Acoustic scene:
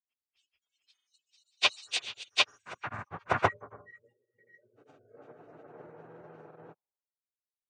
kitchen